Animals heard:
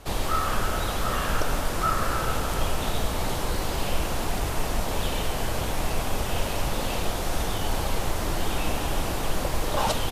American Crow, Red-eyed Vireo